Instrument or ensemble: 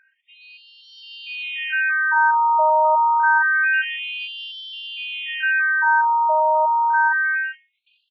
alto saxophone